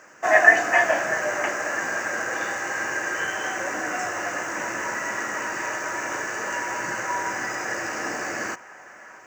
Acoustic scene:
subway